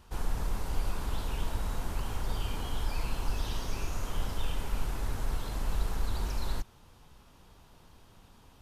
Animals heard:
American Robin, Black-throated Blue Warbler, Ovenbird, Red-eyed Vireo